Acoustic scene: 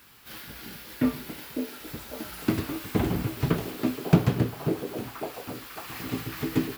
kitchen